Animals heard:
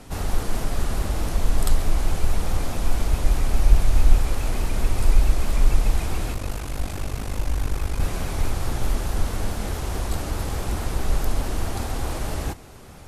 Northern Flicker